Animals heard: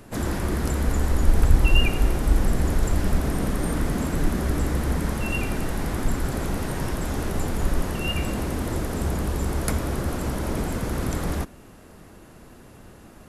Tufted Titmouse